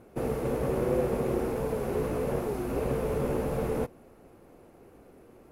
Mono recording of howling wind heard from indoors.
ambiance, ambient, haunting, howling, inside, wind